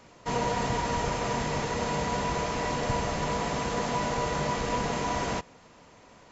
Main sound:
fan